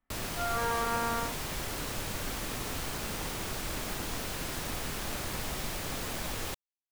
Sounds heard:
wind instrument and woodwind instrument, musical instrument, music